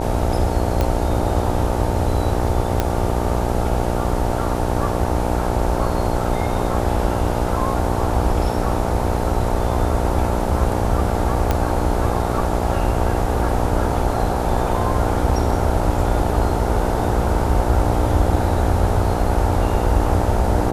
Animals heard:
Canada Goose, Hairy Woodpecker